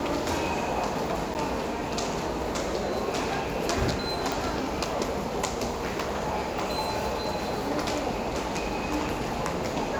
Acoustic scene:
subway station